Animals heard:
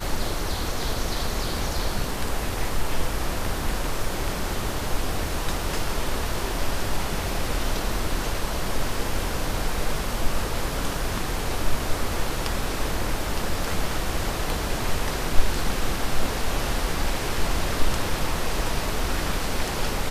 Ovenbird